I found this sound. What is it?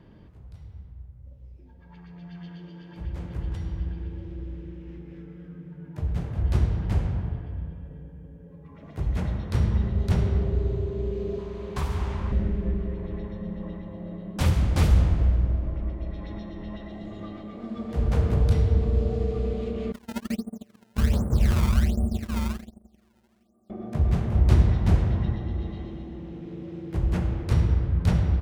Scary Cinematic sound and drums
I used tweaked the scary sound and added drums for more tension building. Done in Music Studio.
Cinematic, drums, freaky, horror, Scary, tension